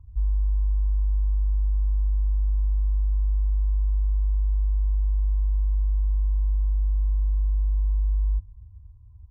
ECU-(A-XX)82
Engine Control Unit ECU ATV Trail Running Type Triphase Fraser Lens Raspberry Amstrad CPC Chipset Tune Echo Wavelength Iso Synchronous Whirlpool Power Battery Jitter Grid Way ICU Ad Hoc
Ad, Amstrad, ATV, Battery, Chipset, Control, CPC, Echo, ECU, Engine, Fraser, Grid, Hoc, ICU, Iso, Jitter, Lens, Power, Raspberry, Running, Synchronous, Trail, Triphase, Tune, Type, Unit, Wavelength, Way, Whirlpool